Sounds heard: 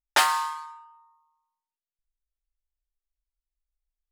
snare drum, drum, percussion, musical instrument, music